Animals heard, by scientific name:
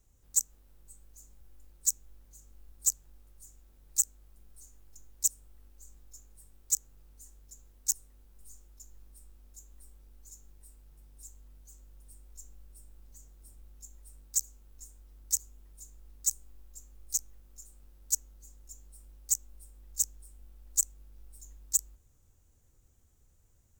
Eupholidoptera garganica